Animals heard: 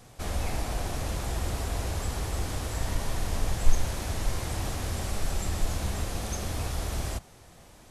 Black-capped Chickadee